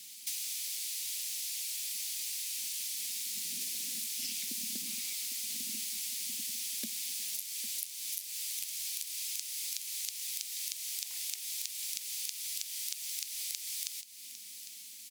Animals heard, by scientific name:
Poecilimon elegans